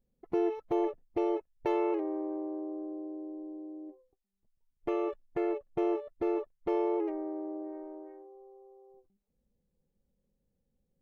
REGGAE GIT 3
REGGAE upstrokes loop
loop, reggae